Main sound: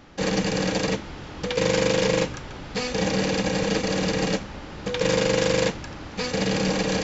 slide rail